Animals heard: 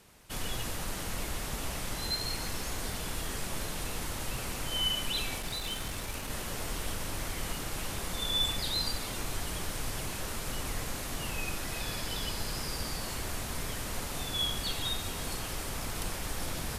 Hermit Thrush, Orange-crowned Warbler